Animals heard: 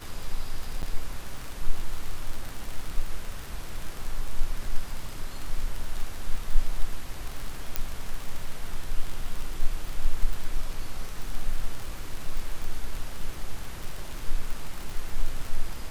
Black-throated Green Warbler, Dark-eyed Junco